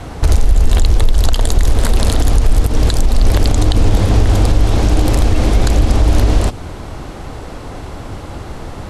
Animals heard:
Downy Woodpecker